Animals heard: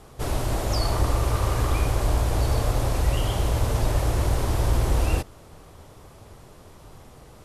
Gray Catbird, Great Crested Flycatcher